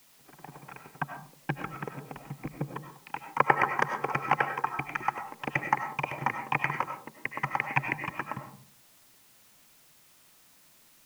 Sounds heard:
computer keyboard, typing, domestic sounds and home sounds